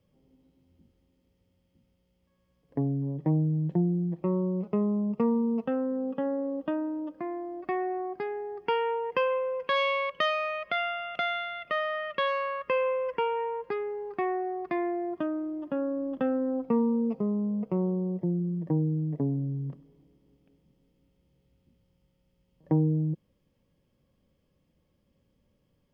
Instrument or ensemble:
electric guitar